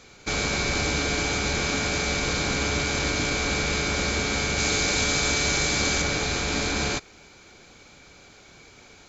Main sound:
pump